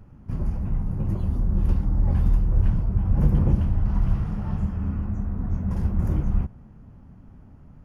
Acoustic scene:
bus